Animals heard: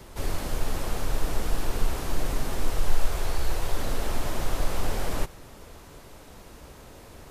Eastern Wood pewee